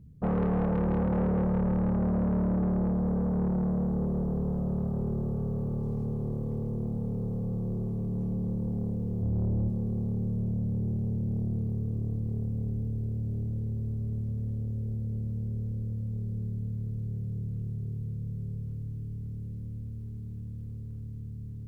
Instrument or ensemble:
grand piano